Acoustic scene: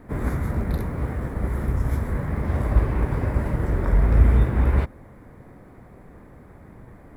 street